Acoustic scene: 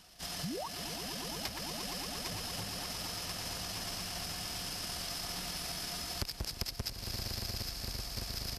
kitchen